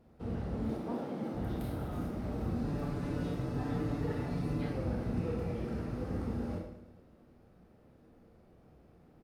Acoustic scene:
subway